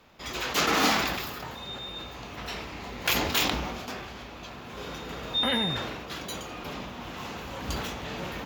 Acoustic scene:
restaurant